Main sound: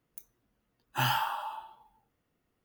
sigh